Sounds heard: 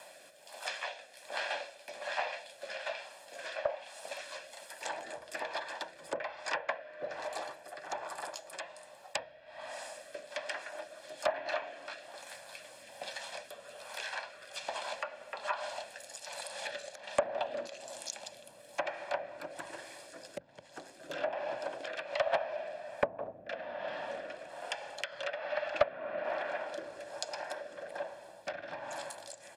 door open close, footsteps, keychain